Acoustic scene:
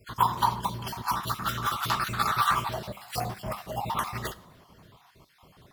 restroom